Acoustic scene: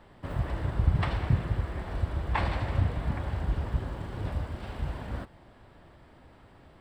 street